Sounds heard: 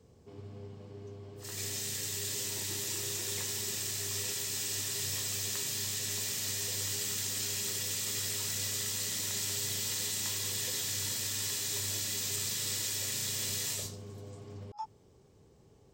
running water